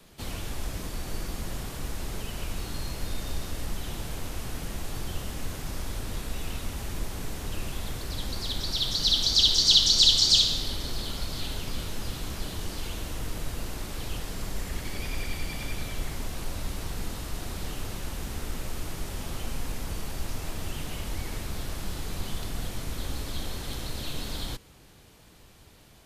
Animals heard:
American Robin, Black-capped Chickadee, Ovenbird